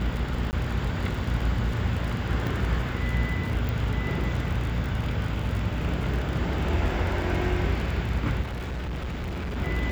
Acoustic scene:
street